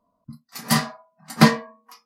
Safe Misc - 26
Sounds created from a metal safe/ vault
bank, cash, key, lock, money, padlock, safe, vault